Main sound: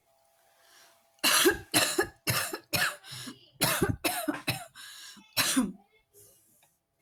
cough